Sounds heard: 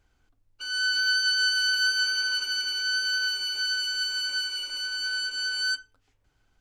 bowed string instrument, musical instrument, music